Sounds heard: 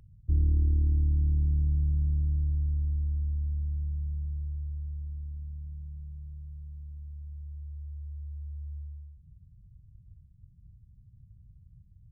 bass guitar, guitar, plucked string instrument, musical instrument, music